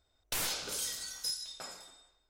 40x40cm WindowGlass PVC 3
Sound of breaking 40x40 cm window glass above PVC floor.